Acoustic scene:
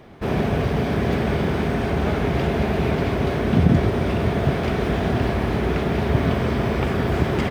street